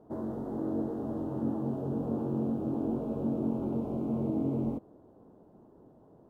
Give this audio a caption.
This one fades in and out, has a fixed tonal structure, but the filtering (most of it) sweeps downward. Since it is mostly very low-frequency content, the filters cut out most of the content at the start, but it comes into full play toward the end. It's low-pass filtered noise with multiple complex delays with feedback that have a harsh but stereo-correlated effect forming a soundscape with the impression of metal, pipes (large tubes), and perhaps the engines of some fictional vessel. Created with an AnalogBox circuit (AnalogBox 2.41alpha) that I put together. I doubt this one is as useful as the others with similar names, but someone might find it useful, especially if you speed it up and do more processing on it. You can even reverse it to get the sweep to go upward.